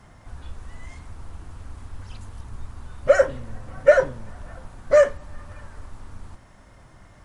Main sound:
dog bark